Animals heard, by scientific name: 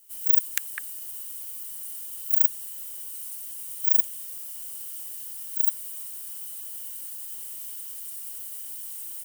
Pterolepis spoliata